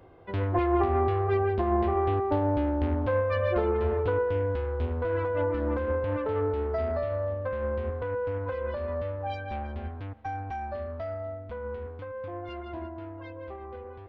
Lost Moons -=- Cosmos Blanket
A far out melody for you to enjoy... o_0